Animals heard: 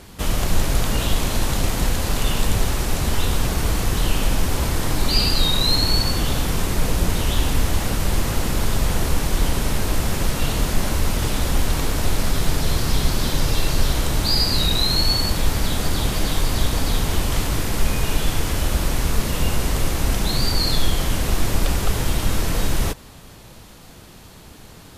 Eastern Wood pewee, Hermit Thrush, Ovenbird, Red-eyed Vireo